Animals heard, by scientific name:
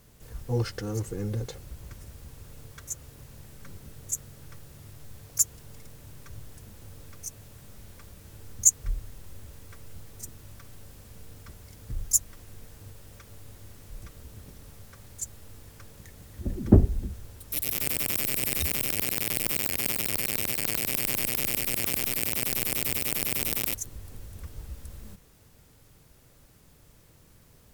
Poecilimon ebneri